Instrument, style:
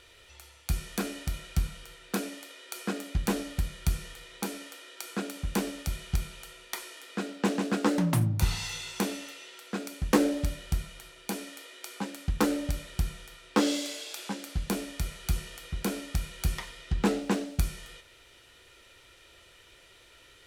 drum kit, rock